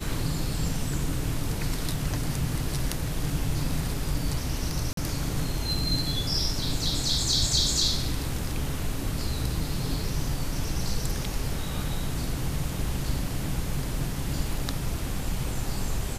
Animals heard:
Black-throated Blue Warbler, Black-throated Green Warbler, Blackburnian Warbler, Ovenbird